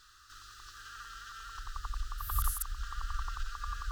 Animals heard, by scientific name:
Poecilimon sanctipauli